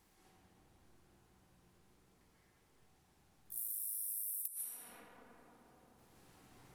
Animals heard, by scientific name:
Acrometopa servillea